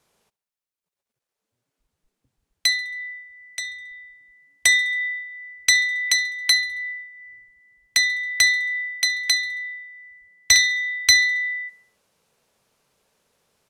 6-Clinking champagne glass
Clinking champagne glass
champagne, panska